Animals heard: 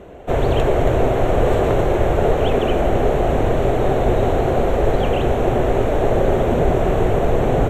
Black-throated Blue Warbler, Red-eyed Vireo